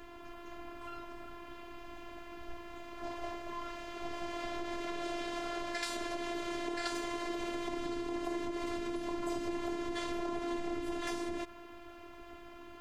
Balcony Ambiance
Ambiance recording on balcony near train tracks. Residential area, distant traffic, seagulls, train passing by. Stereo XY recording using two shotgun mics on a zoom f8.
ambiance, balcony, balcony-ambiance, city, distant-traffic, field-recording, residential, seagulls, train-pass-by